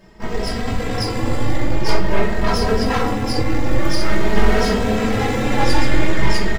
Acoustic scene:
residential area